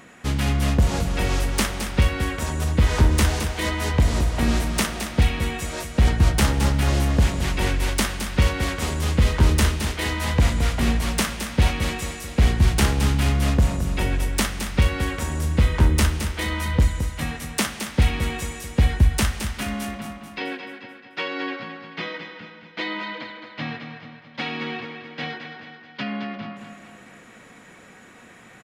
Guitar with beat 5 was made on the app groovepad.
It would be awesome if you could tell me if you use this sound for anything (you don't have to of course). :D
beat, cool, drum-loop, drums, groovy, guitar, loop, rhythm